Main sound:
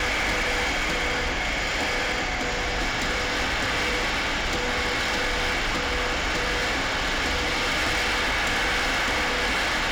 slide rail